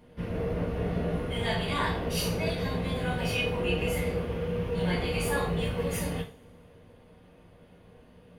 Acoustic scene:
subway